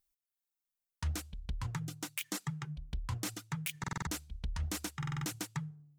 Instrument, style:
drum kit, pop